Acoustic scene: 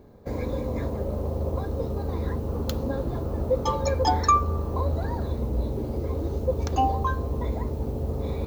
car